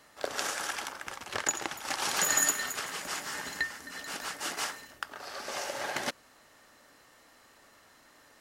Pouring cereal into an empty glass bowl. Useful for when you need the sound of cereal pouring into an empty glass bowl. Recorded using a Sony IC Recorder, processed in FL Studio's Edison to remove noise.
bowl, cereal, empty, sony-ic-recorder, pouring